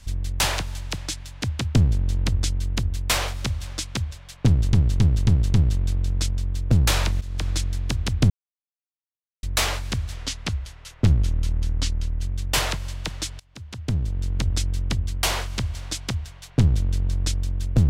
0001 demence drum loop
demence drum loop.
BumBer Deluxe kick and ableton live sounds.
dance, drum-loop, drum, hip-hop, dnb, BumBer, percs, rhythm, drumbox, music, ableton, live, superkick, loop, beat, electronic, quantized, sound, Deluxe